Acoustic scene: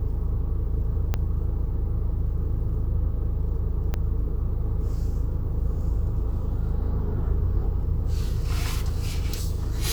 car